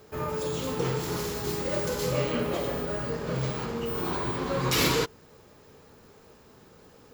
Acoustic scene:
cafe